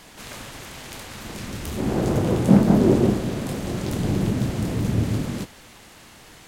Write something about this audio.
Thunder during a tropical storm. Recorded in Kuala Lumpur, Malaysia, with a Zoom H6.